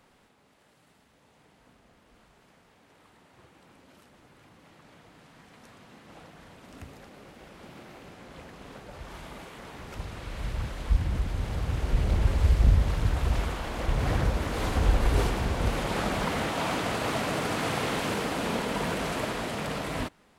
Sea recorded from Seashore (far)
date: 2011, 08th Dec.
time: 11:00 AM
gear: Zoom H4 | Rycote Windjammer
place: Tonnara Florio (Favignana - Trapani, Italy)
description: Recording made during the Ixem festival 2011 in Favignana island (Trapani, Sicily). Shot closer to the sea shore. The sea is very rough and you can hear the waves crashing on the rocks and the wind.